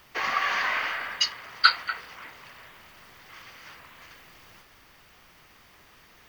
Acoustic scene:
elevator